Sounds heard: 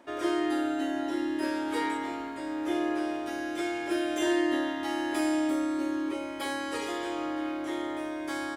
harp, musical instrument, music